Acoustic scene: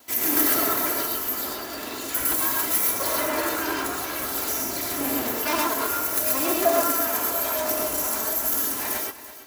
park